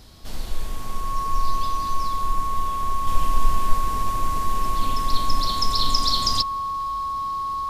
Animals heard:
Chestnut-sided Warbler, Ovenbird, Red-eyed Vireo